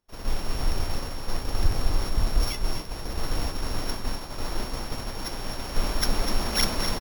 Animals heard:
House Finch